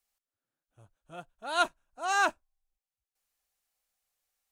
scream1 serles jordi
scream, screaming, horror, scary, 666moviescreams